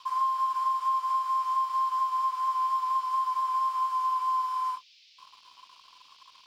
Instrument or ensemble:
ocarina